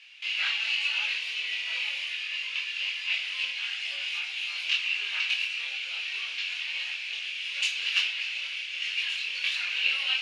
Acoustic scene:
crowded indoor